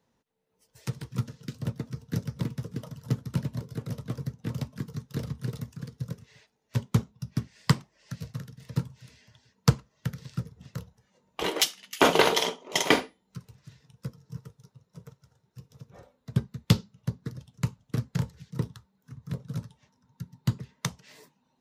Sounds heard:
keyboard typing, keychain